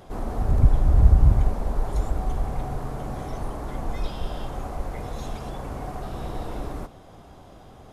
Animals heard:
Red-winged Blackbird